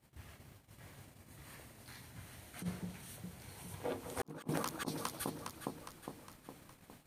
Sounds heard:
footsteps